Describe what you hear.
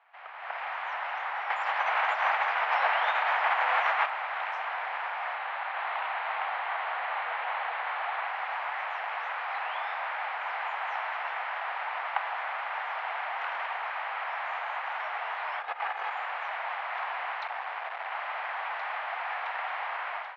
Hummingbirds Peru STE3
Stereo recording of hummingbirds feeding and fighting in the Peruvian Andes, in a forest, while raining. A strong river is running in the background.
Peru, forest, Stereo, birds, nature, Hummingbirds, Field-Recording, rain